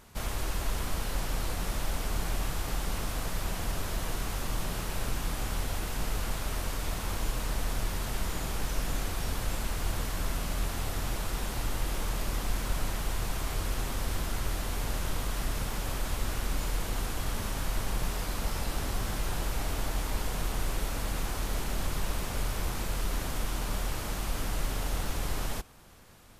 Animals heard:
Black-throated Blue Warbler, Brown Creeper